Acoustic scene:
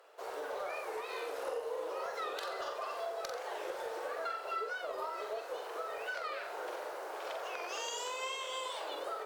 residential area